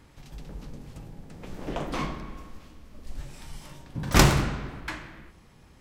An older elevator: getting in, closing doors, picking the longest route, using the shaky elevator, getting out, closing it again.
German Retro Elevator (Westberlin)
Recorded with a Zoom H2. Edited with Audacity.